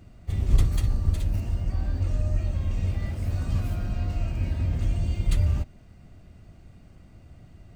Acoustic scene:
car